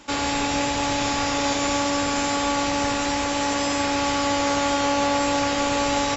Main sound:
fan